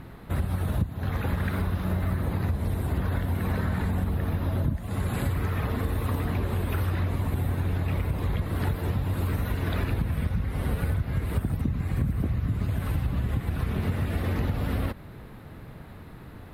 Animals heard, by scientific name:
Birrima castanea